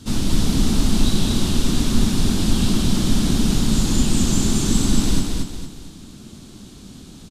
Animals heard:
Blackburnian Warbler, Red-eyed Vireo